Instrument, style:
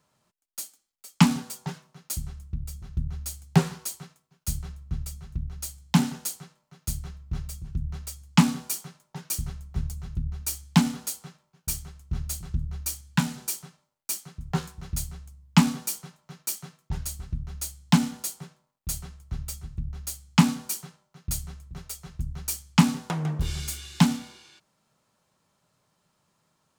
drum kit, hiphop